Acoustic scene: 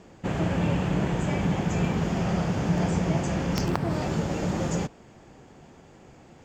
subway